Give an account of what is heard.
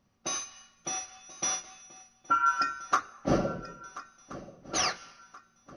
A short clip from my Roland kit. Thanks. :^)